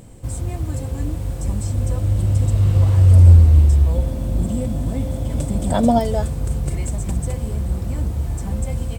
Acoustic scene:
car